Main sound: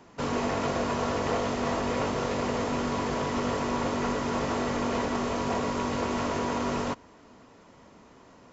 pump